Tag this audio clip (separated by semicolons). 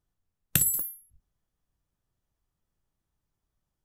drop; falling; buy; move; coins; pay; finance; metal; payment; shop; coin; ding; money; dropping